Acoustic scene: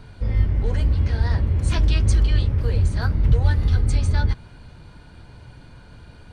car